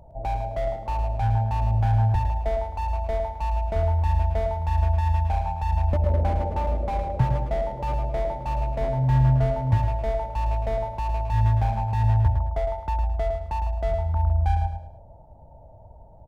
electronic music loop 001
electronic music loop
ableton and massive sounds
ableton, ambient, atmosphere, electro, electronic, live, loop, music, rhythmic, synth